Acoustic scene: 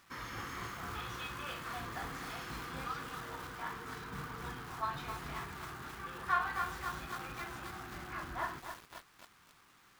subway